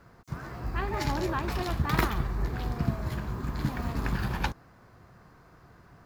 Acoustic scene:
residential area